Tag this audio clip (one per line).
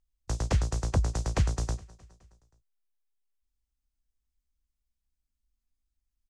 psytrance
goa-trance
trance
goatrance
psy-trance
goa
psy
loop